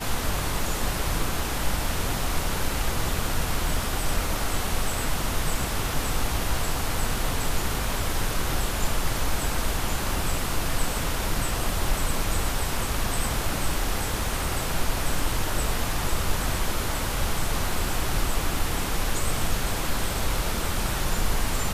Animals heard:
Golden-crowned Kinglet